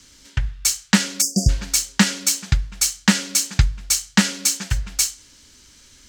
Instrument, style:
drum kit, jazz